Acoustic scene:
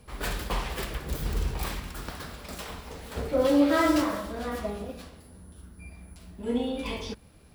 elevator